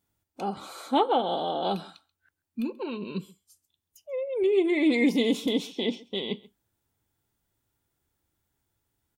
voice of user AS015537